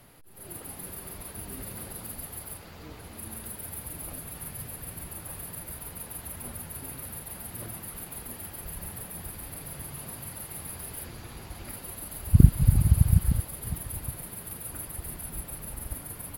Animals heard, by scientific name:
Tettigonia viridissima